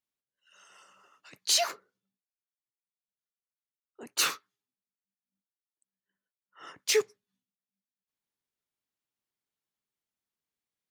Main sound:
sneeze